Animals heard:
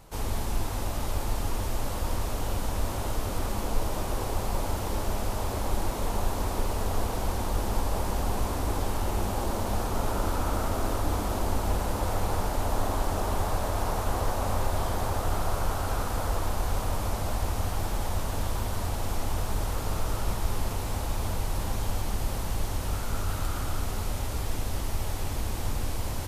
Hairy Woodpecker